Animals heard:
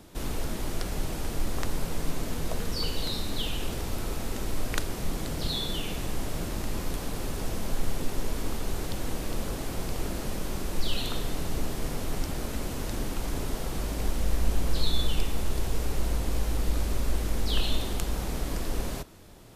Blue-headed Vireo